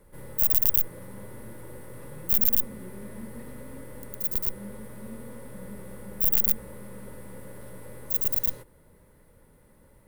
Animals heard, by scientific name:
Poecilimon chopardi